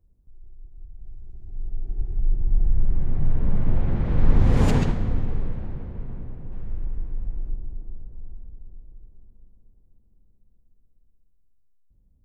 Deep large, smooth and complex one shot movement in an electroacoustic style. Made of edited home recording.